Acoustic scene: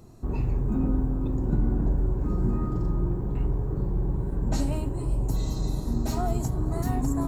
car